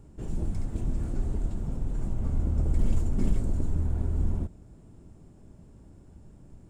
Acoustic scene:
bus